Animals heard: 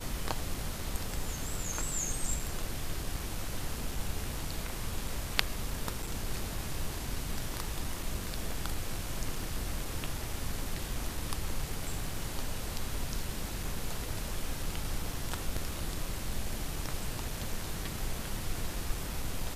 Black-and-white Warbler